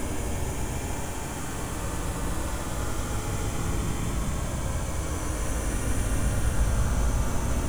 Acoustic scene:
residential area